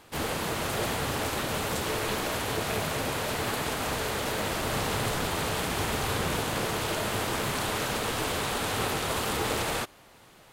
Heavy rain and rolling thunder. Recorded with Zoom H4
h4, lightning, rain, rainstorm, storm, thunder, weather